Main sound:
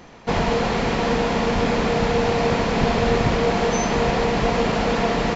fan